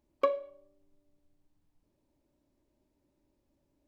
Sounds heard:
bowed string instrument, musical instrument, music